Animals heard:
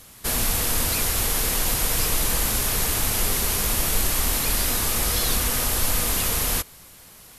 Hawaii Amakihi, House Finch